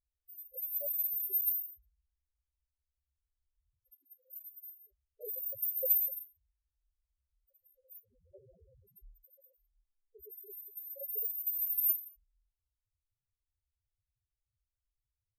Slow Chain Drops
Me dropping a chain somewhat slowly on a linoleum floor. It starts loud and gets softer. It's also pretty bright, but most of that is around 14k if you want to EQ it out. Recorded with two Kam i2's into a Zoom H4N.